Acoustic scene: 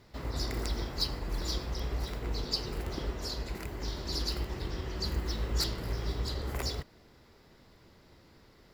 park